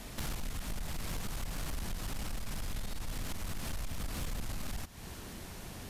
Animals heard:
Hermit Thrush